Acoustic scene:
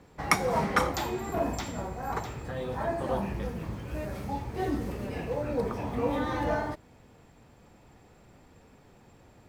restaurant